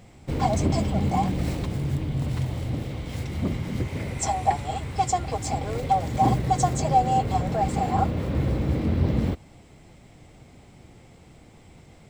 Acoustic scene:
car